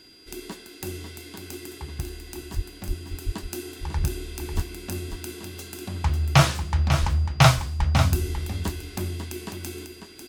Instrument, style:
drum kit, latin